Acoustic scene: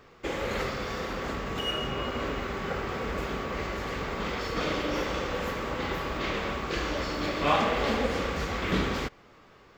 subway station